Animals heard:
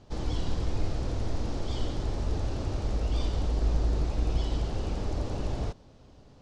American Robin, Yellow-bellied Sapsucker